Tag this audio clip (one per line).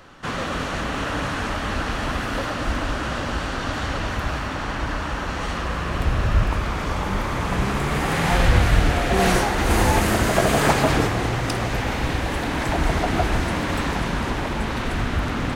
ambience
atmo
general-noise
ambiance
traffic
munich
city
field-recording
atmosphere
noise
town
walking
street
ambient
background
tram
car
people
cars
soundscape